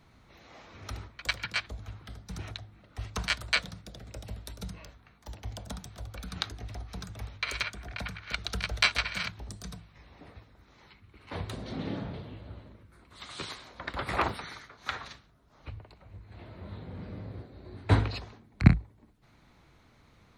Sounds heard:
keyboard typing, wardrobe drawer open close